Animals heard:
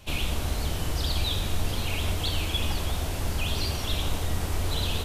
Red-eyed Vireo